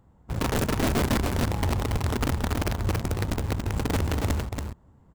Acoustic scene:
car